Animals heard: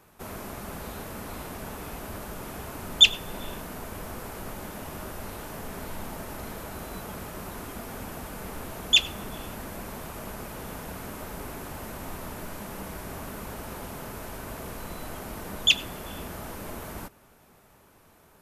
Clark's Nutcracker, White-crowned Sparrow